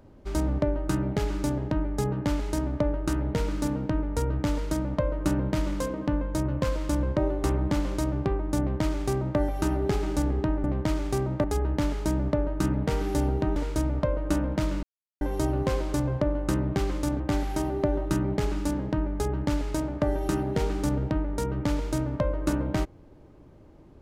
love technohouse & peace.
Synths: Ableton live,Silenth1,Massive,Synth1
rave, peace, loopmusic, synth, dance, electro, beat, sound, ambient, techno, love, bass, effect, sequence, trance, fx, loop, space, house, club, pad, melody, music, electronic, progression, technohouse